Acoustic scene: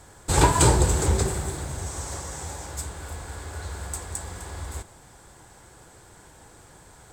subway